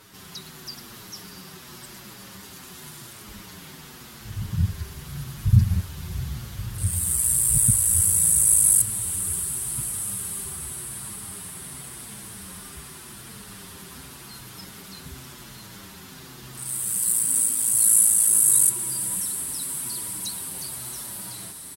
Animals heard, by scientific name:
Tettigonia cantans